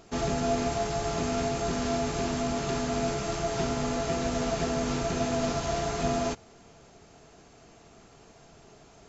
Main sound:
slide rail